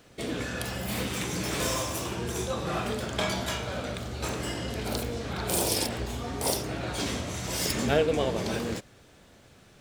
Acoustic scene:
restaurant